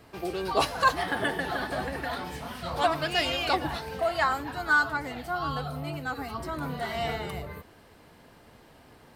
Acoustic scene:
crowded indoor